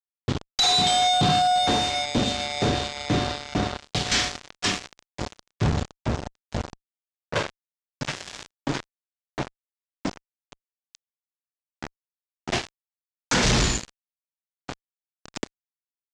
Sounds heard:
bell ringing, door open close, footsteps